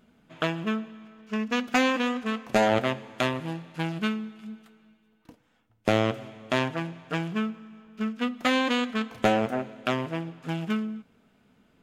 DM 144 AMin SAX LINE
DuB HiM Jungle onedrop rasta Rasta reggae Reggae roots Roots
rasta, onedrop, HiM, DuB, reggae, roots, Jungle